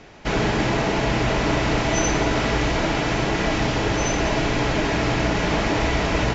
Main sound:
fan